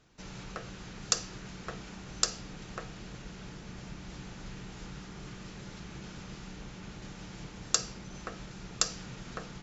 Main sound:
valve